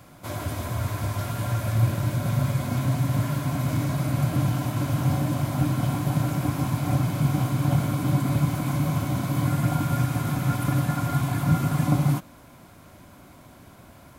This is a friend's toilet, recorded in March 2008 from Nashville, Tennessee, United States, using a Zoom h4 and a set of Cad M179 studio condensers.